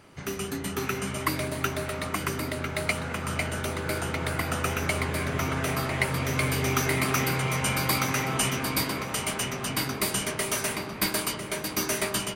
Street action - dark thriller movie drone background
Street, creepy, cinematic, terror, rythm, film, music, drama, action, drone, drum, dramatic, thriller, background, dark, suspense, movie, thrill, scary